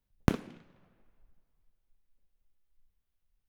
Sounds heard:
fireworks, explosion